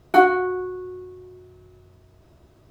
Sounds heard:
plucked string instrument, musical instrument, music